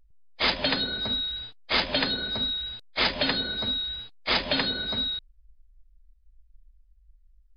Cash Register Sound Effect
cash register sound
ds106, feet, foot